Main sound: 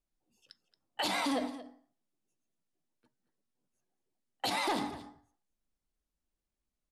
cough